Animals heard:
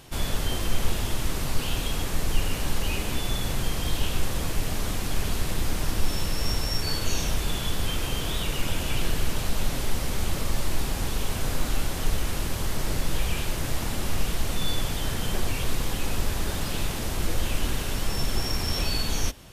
American Goldfinch, American Robin, Black-capped Chickadee, Black-throated Green Warbler, Red-eyed Vireo